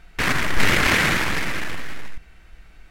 a synthetic sounding lighting strike created with the Bristol Moog Mini emulation and slightly post processed in Audacity.
There are 3 different ones to add some variations.
striking, lightning, sound